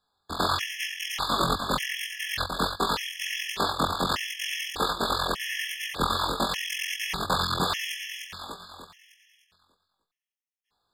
synth riff done in fl studio on the wasp xt. of course multiple effects tuned.
150 bpm the key is not exactly relevant cuz its more of an effect fm riff.